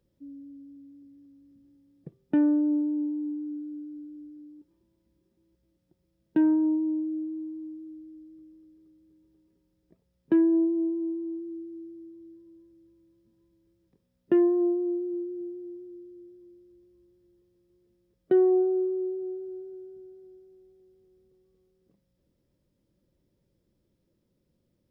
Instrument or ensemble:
electric guitar